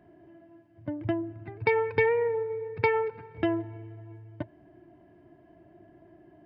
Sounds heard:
electric guitar, guitar, plucked string instrument, musical instrument, music